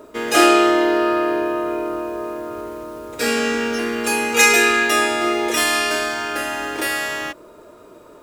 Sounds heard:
harp, musical instrument, music